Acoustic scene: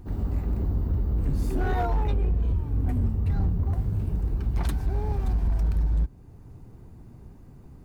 car